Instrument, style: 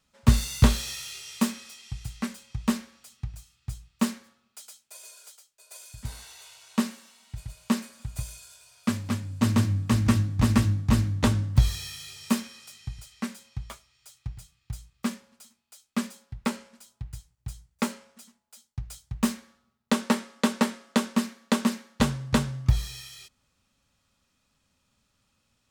drum kit, rock